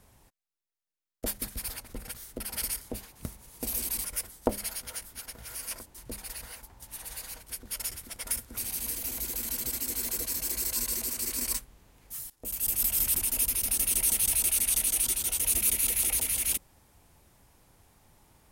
Sharpie Marker Pen Writing and Scribbling on Paper
Using a Sharpie marker pen to write and scribble on a piece of paper. Writing, a few dots to punctuate writing a sentence, drawing a heart then scribbling inside the heart shape to fill it in. Scribbling different speeds. Recorded on a Zoom H1.
different, drawing, fill, filling, heart, Marker, pen, scribble, scribbling, shapes, sharpie, speeds, variable